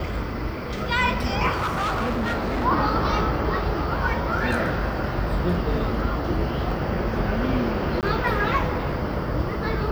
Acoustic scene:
residential area